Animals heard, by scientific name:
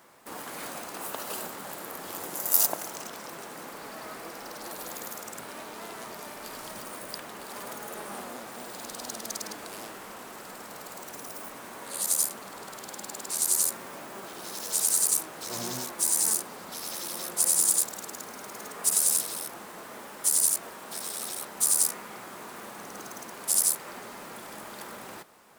Chorthippus jacobsi